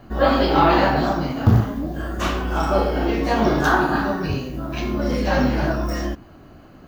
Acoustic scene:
crowded indoor